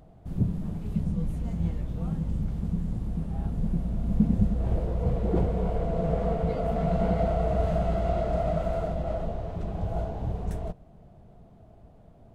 san francisco BART ride 01
While riding the BART (Bay Area Rapid Transit) in Oakland CA one afternoon, I made this recording of the interior of one of the trains. The recording lasts for a couple of stops, and you can hear the announcements, door sounds, train sounds, and conversation of the people around us. This recording was made using a Zoom H4 on 5 August 2007.
field-recording, subway, mass-transit, bart, oakland, san-francisco, interior